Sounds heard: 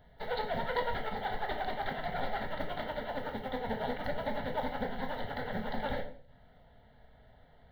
zipper (clothing), domestic sounds and home sounds